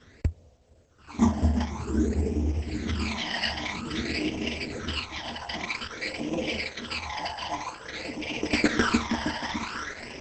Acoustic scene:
restroom